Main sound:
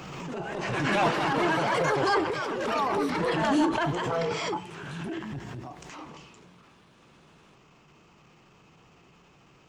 laughter